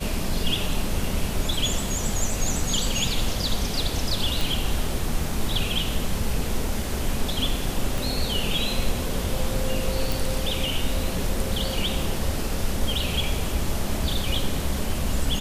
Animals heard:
Black-and-white Warbler, Eastern Wood pewee, Ovenbird, Red-eyed Vireo